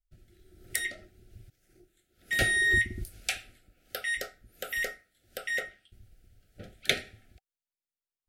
KitchenEquipment DishwasherSetup Mono 16bit
Setting up the dishwasher
bit, 16